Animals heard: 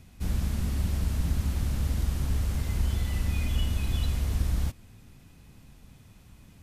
Hermit Thrush